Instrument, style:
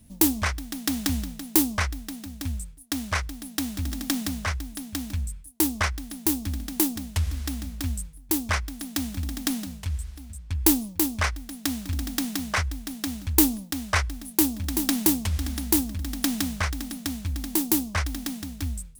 drum kit, latin